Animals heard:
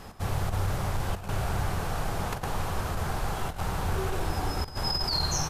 Black-throated Green Warbler